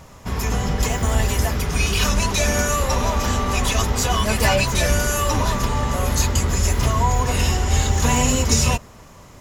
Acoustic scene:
car